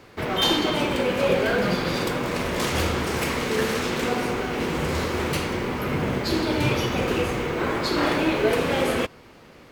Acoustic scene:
subway station